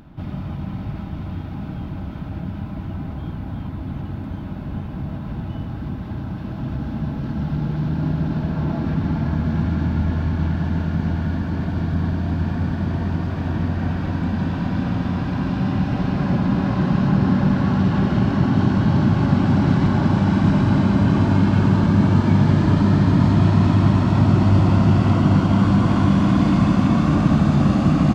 A boat accelerating out of the Marina with following waves hitting the embankment. Microphone positioned on an embankment in Hamford Water Nature Reserve, Essex, Uk. Recorded with a Zoom H6 MSH-6 stereo mic in winter (January)